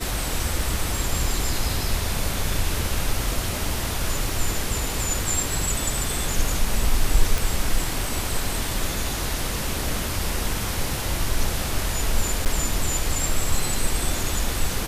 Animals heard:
Golden-crowned Kinglet, Mountain Chickadee, Yellow-rumped Warbler